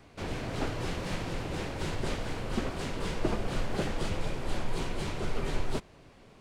Slow Moving Steam Train
Recorded onboard a steam train using a Zoom H4.
train, locomotive, passenger-train, rail, steam-train, railroad, railway